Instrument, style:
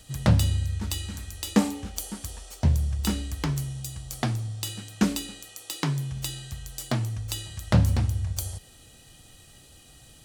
drum kit, latin